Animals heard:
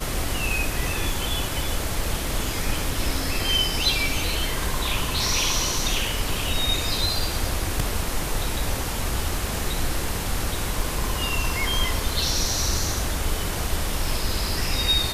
Hermit Thrush, Western Tanager